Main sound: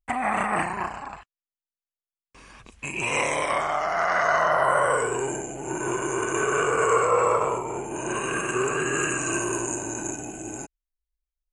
shout